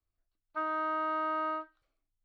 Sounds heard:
wind instrument and woodwind instrument, musical instrument, music